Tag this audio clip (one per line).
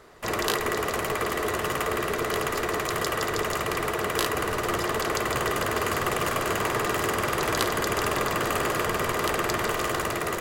70s
80s
8mm
90s
cine
cinema
coil
electric
film
home
lamp
light
loop
mechanical
movies
projection
projector
speed
start
stop
super8